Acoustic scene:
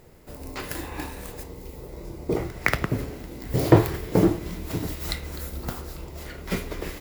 elevator